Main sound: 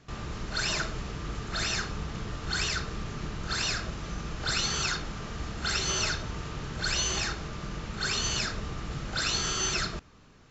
slide rail